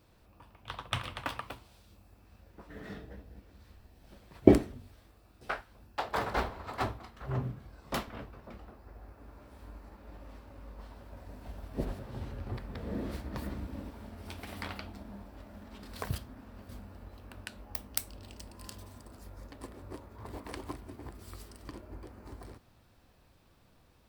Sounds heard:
keyboard typing, window open close